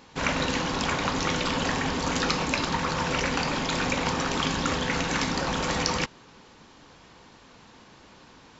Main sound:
pump